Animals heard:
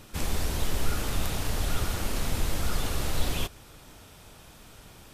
American Crow, Red-eyed Vireo